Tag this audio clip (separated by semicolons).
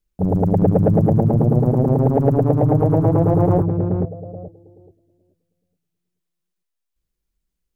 For; popular; Description; trap; Please; example; Your; should; sound-effect; multi-word; dashes; have; tags; tag; DescriptionName; a; dubstep; least; Effect; join; Siren; field-recording; Dub; 3